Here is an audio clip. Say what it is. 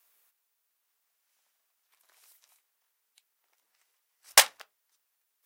Throwing the notepad on to wood chair
Recording of the throwing a notepad on wood chair.
4 times throwing a notepad on wood chair.
With no reverb, close perspective. Recorded with AKG C3000
book, hit, impact, notebook, notepad, paper, script, wood